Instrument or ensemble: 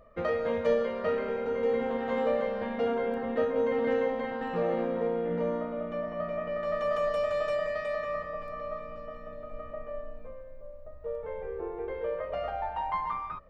solo piano